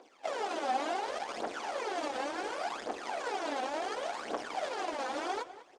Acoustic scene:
subway station